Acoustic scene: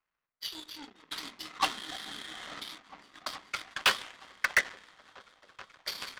elevator